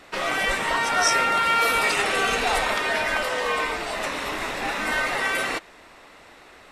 12.00 in Poznan040910
04.09.2010: 12.00, Market Square in the center of Poznan/Poland. in front of the Town Hall. the Town hall clock strikes the noon. That clock is a tourist attraction in Poznan. every noon from the town hall tower two goats come out (every strike of clock is one goat's butt).
poland, poznan, crowd, goats, town-hall, bugle-call, people, clock